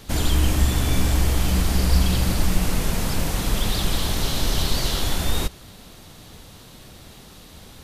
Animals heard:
Blackburnian Warbler, Eastern Wood pewee, Ovenbird, Pine Warbler, Red-eyed Vireo